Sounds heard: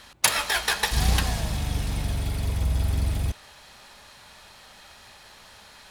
engine